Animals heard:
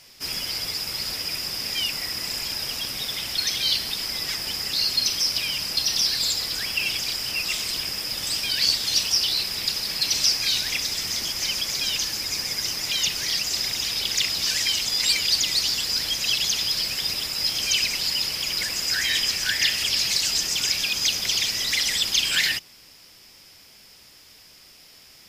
Gray-backed Camaroptera